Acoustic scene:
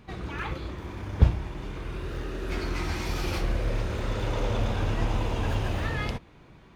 residential area